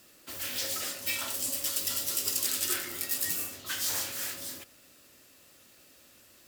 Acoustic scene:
restroom